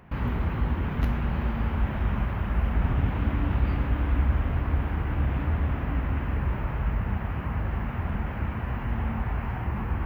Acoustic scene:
residential area